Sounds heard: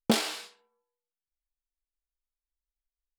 snare drum, drum, percussion, musical instrument, music